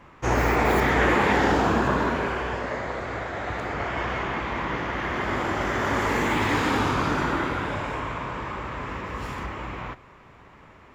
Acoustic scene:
street